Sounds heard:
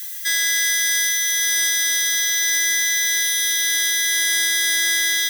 harmonica, musical instrument, music